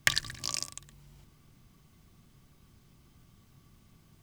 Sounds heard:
sink (filling or washing), domestic sounds and home sounds